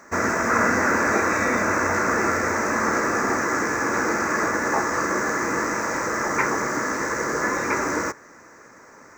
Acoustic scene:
subway